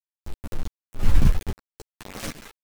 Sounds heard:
footsteps